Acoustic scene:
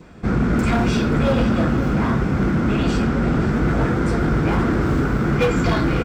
subway